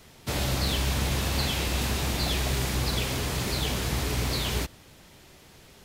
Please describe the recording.
Thailand countryside at 12PM, recorded with DBX RTA-M microphone.